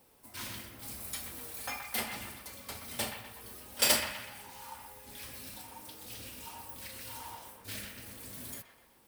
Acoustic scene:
kitchen